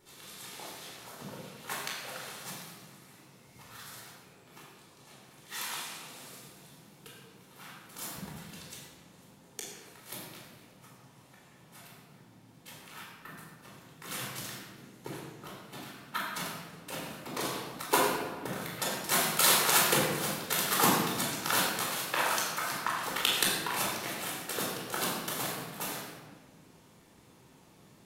A walk in the woods
Waking up in the woods, something spooked me, so I had to find something to calm me down.
bird, birds, drink, garden, urban, woods